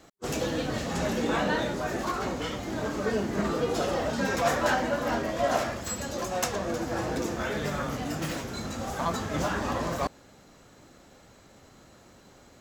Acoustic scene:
restaurant